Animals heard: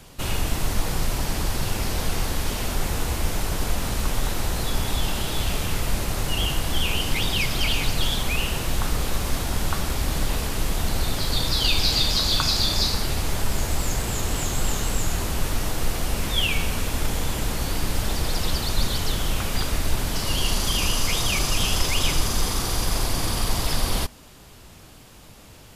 Black-and-white Warbler, Chestnut-sided Warbler, Ovenbird, Red Squirrel, Scarlet Tanager, Veery